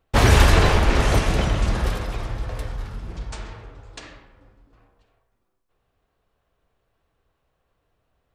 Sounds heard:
shatter, crushing, boom, glass, explosion